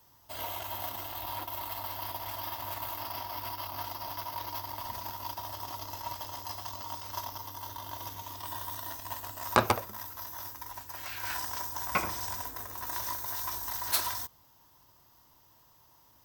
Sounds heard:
coffee machine, cutlery dishes